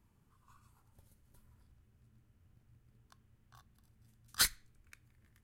Easy Open Can
University, Elaine, Park, Field-Recording, Koontz